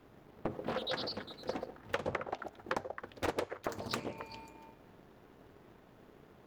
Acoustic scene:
kitchen